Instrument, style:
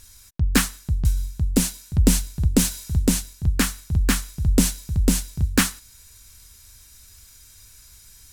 drum kit, rock